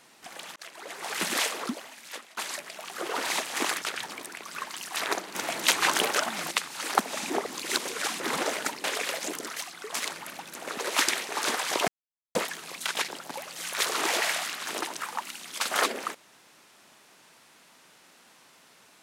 walking on shallow water. Shure WL183, Fel preamp, PCM M10 recorder. Recorded in an inlet near Las Negras (Almeria, S Spain)